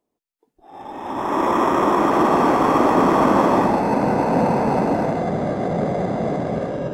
Steam escaping from a pressure cooker by opening the security valve. The recording was pitched down to less than 10 percent of the original speed, thus changing to a echoing sound which reminds of a spitfire dragon. Sony ECM-MS907, Marantz PMD671. Slight noise reduction.
blowing, dragon, fantasy, fire, magic, pressure, spitfire, steam